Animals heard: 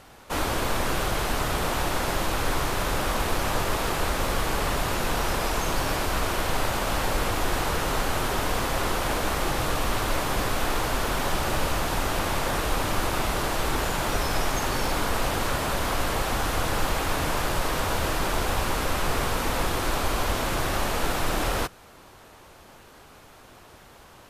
Brown Creeper